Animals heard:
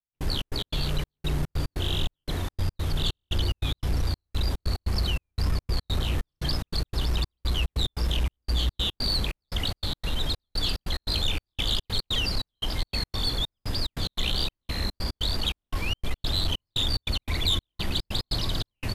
Eurasian Skylark